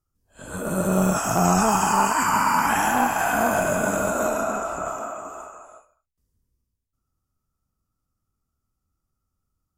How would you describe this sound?
This clip contains a single zombie groan. This was created using audacity.